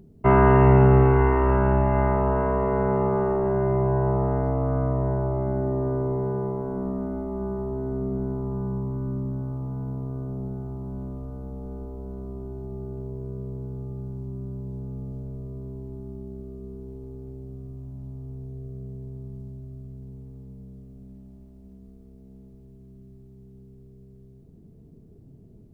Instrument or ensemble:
grand piano